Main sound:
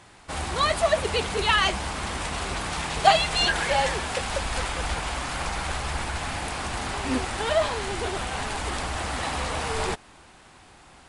rain